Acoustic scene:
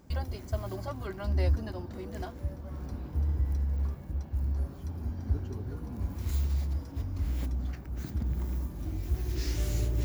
car